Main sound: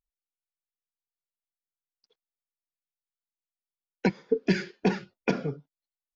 cough